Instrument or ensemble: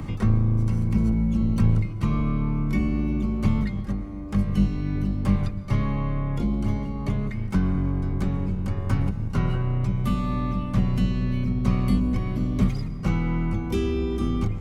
acoustic guitar